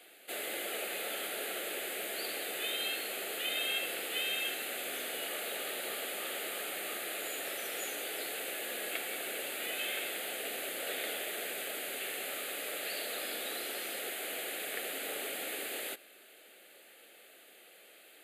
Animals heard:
American Crow, Brown Creeper, Eastern Wood pewee, Northern Parula, Red-breasted Nuthatch